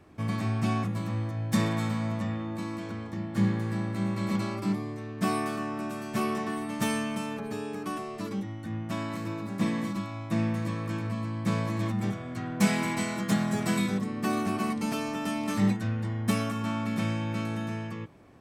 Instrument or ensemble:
acoustic guitar